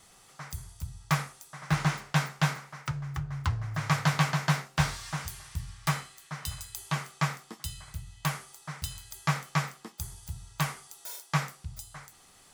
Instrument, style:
drum kit, latin